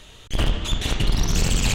A cheap Behringer Mixer and a cheap hardware effects to create some Feedbacks.
Recorded them through an audio interface and manipulated in Ableton Live with a Valhalla Vintage Verb.
Then sound design to have short ones.
Mixer, Electronics, Feedback